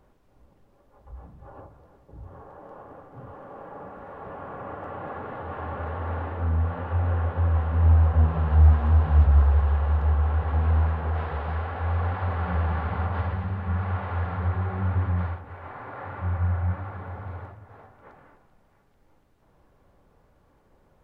KELSOT38 hydrophone slide deep resonance
Booming sound created via an avalanche on Kelso Dunes.
boom, droning, usa, kelso-dunes, dunes, singing, field-recording, sand, mojave-desert, hydrophone, musical, california